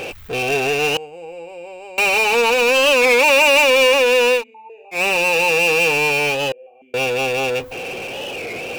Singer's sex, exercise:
male, scales